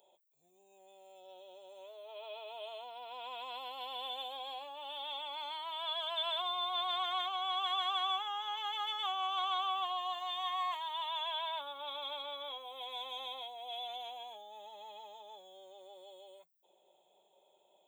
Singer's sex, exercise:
male, scales